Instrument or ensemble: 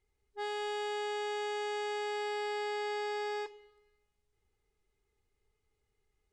accordion